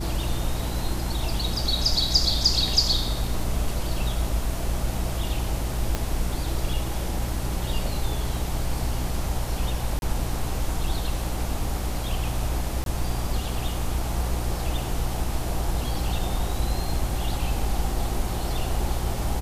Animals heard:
Eastern Wood pewee, Ovenbird, Red-eyed Vireo